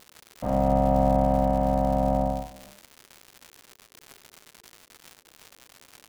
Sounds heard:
bowed string instrument, musical instrument, music